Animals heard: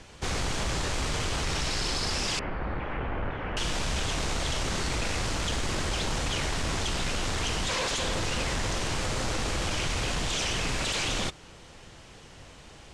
Orange-crowned Warbler, Western Tanager